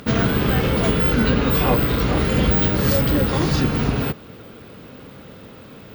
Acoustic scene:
bus